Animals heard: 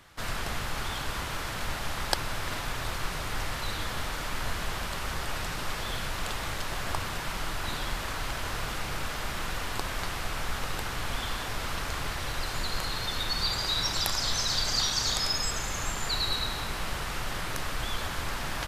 Blue-headed Vireo, Ovenbird, Winter Wren